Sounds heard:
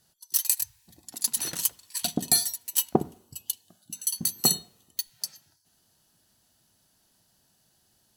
cutlery and silverware, domestic sounds and home sounds